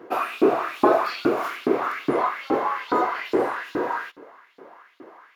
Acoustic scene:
subway